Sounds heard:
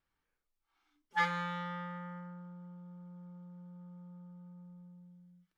wind instrument and woodwind instrument, musical instrument, music